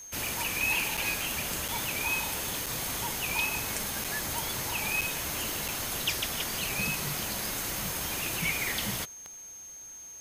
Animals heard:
Blue-naped Mousebird